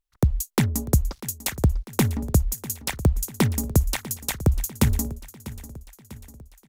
Wheaky 2 - 85BPM
A wheaky drum loop perfect for modern zouk music. Made with FL Studio (85 BPM).
beat, loop, drum, zouk